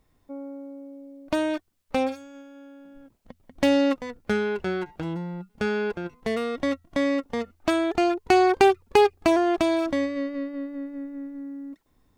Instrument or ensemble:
acoustic guitar